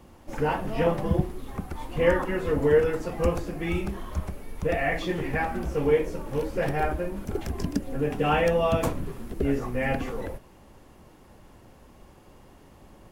It is about people laughing and talking